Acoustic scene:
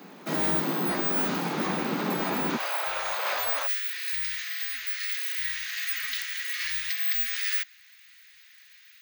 bus